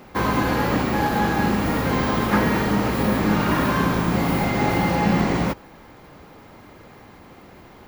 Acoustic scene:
cafe